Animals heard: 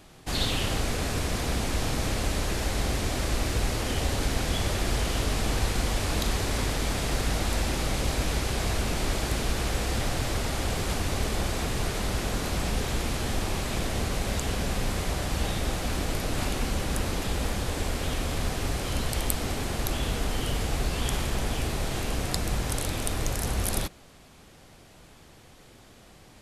Red-eyed Vireo